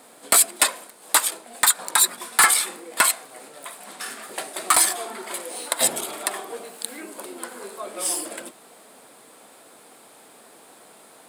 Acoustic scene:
kitchen